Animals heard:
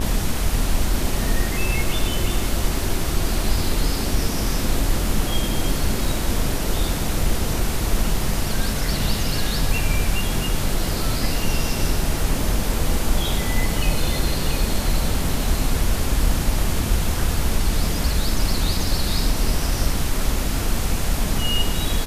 Common Yellowthroat, Hermit Thrush, Northern Parula, Red-winged Blackbird